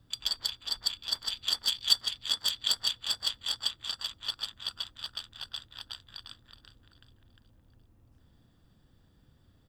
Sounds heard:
glass